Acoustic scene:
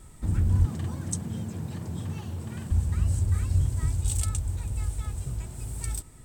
car